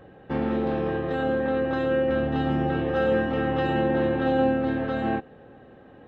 Electric mandocello drone in Dm
An electric mandocello drone in the key of G minor
Mandocello plays the chord of Dm
Performed on an Eastwood "Warren Ellis" series electric mandocello
Can be layered with the other drones in this pack for a piece of music in Gm
D-minor, drone, electric-mandocello, Key-of-G-minor, mandocello